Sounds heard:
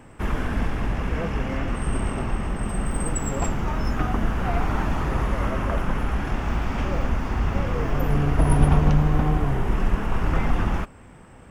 chatter, car passing by, traffic noise and roadway noise, engine, human group actions, car, motor vehicle (road), vehicle